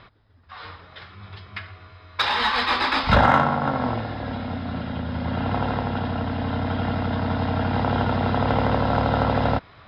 Aston Martin V8 Vantage start-up
Cold start-up sound of an Aston Martin V8 Vantage MY2009.
Captured using and iPhone 11 Pro
Aston-Martin, automobile, car, ignition, engine, vehicle, start, motor